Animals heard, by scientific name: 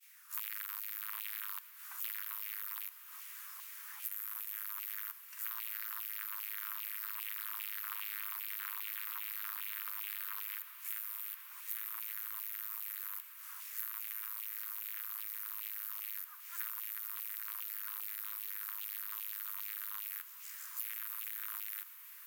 Roeseliana roeselii